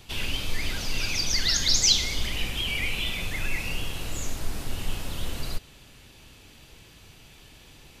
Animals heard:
American Robin, Chestnut-sided Warbler, Ovenbird, Rose-breasted Grosbeak, Veery, Wood Thrush